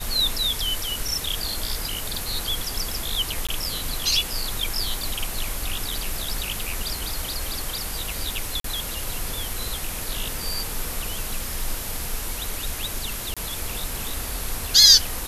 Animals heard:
Eurasian Skylark, Hawaii Amakihi